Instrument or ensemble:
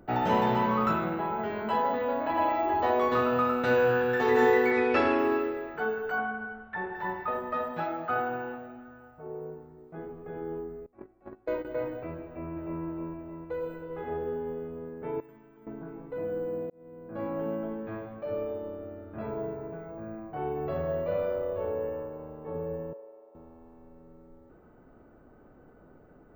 solo piano